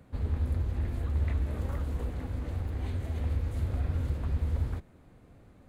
Cologne station
Here are a few minutes of the trainstation in Cologne.
I recorded this in an aera, where all those shops and fastfood places are, but you can still hear a few "railway" things.
R-09 HR recorder, Soundman OKM microphones with A 3 adapter.